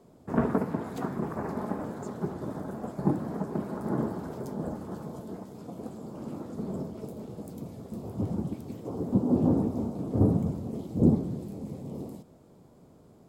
slight rain with a distance and a close thunderbolt
Recorded by myself with a samsung a3 2017 smartphone